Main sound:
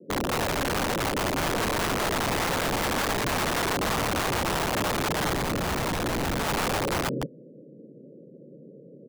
fan